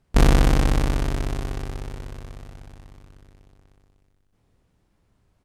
sawtoothc1g1thing
Got bored and tried making something with Audacity. Here's the very slightly seismic charge sounding result.